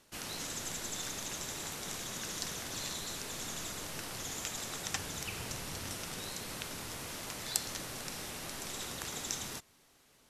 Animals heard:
Warbling White-eye